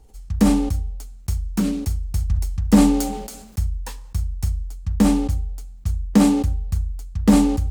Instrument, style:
drum kit, rock